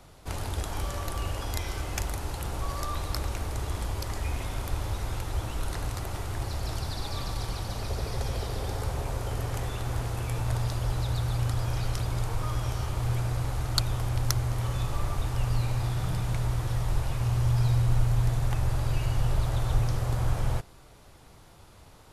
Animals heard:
American Goldfinch, Canada Goose, Gray Catbird, Pileated Woodpecker, Swamp Sparrow